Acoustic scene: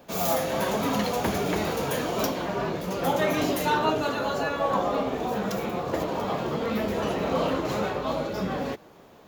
cafe